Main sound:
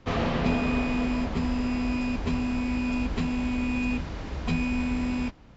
slide rail